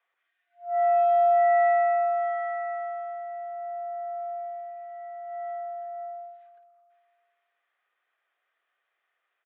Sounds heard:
wind instrument and woodwind instrument, musical instrument, music